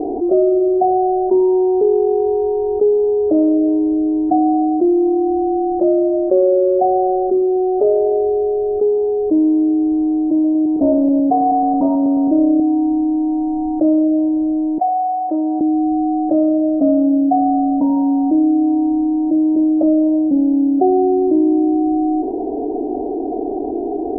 sad rpg-town background
Composed as an melancholic background music theme for a rpg town.
rpg, music, thoughtful, fantasy, dreamy, video-game, melancholic, background-music, town, game